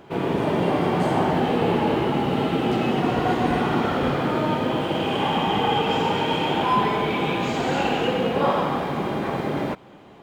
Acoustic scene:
subway station